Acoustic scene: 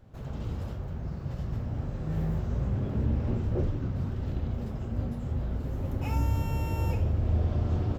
bus